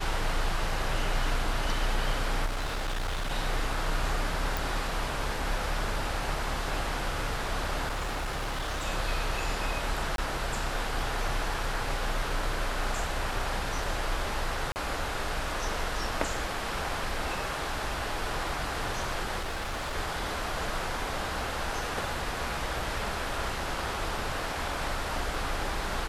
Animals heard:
Rufous-capped Warbler